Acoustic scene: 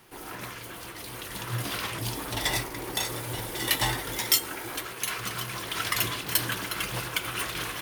kitchen